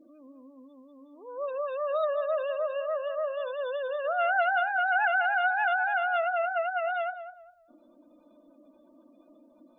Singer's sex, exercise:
female, long tones